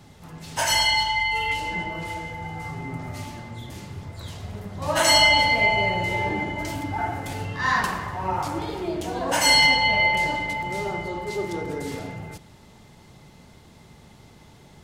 Large prayer wheel
February 2017
A prayer wheel, about 3 meters tall at the foot of Swayambhunath in Kathmandu.
bell, Buddhism, kathmandu, metallic, monastery, nepal, temple